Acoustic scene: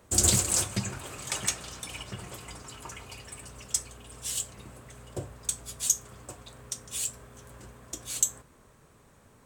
kitchen